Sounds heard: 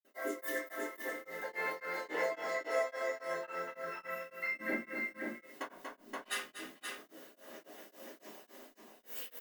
phone ringing, running water